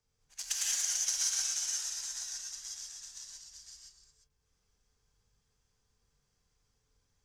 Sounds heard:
rattle, percussion, rattle (instrument), musical instrument, music